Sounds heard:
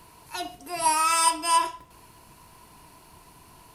speech, human voice